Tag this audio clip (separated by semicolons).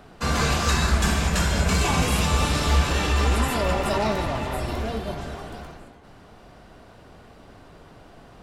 Crowd; Baseball; Soundscape; Ambient